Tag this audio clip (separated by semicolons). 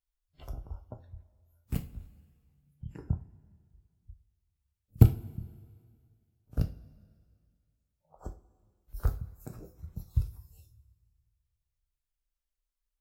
phone; mobile-phone; fumble